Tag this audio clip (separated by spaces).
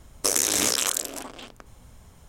fart flatulence liquidy squishy wet